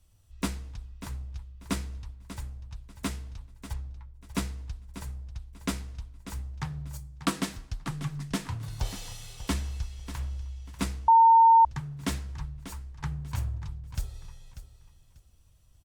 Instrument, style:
drum kit, rock